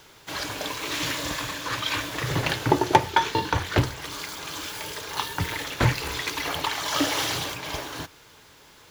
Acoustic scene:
kitchen